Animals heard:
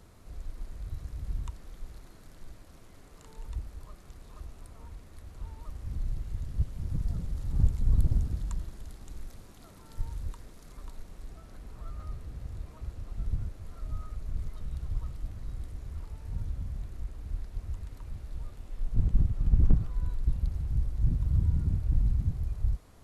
Canada Goose